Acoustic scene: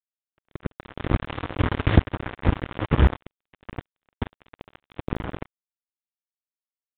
street